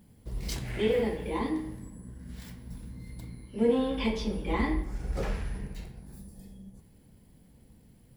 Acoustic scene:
elevator